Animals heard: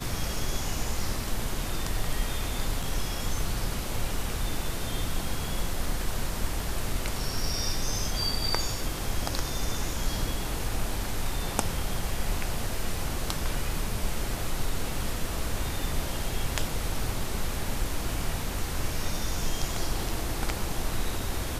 Black-capped Chickadee, Black-throated Green Warbler, Brown Creeper, Northern Parula